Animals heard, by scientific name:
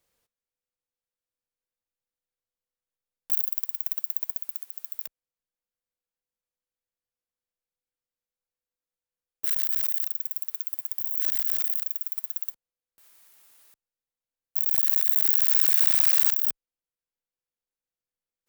Conocephalus dorsalis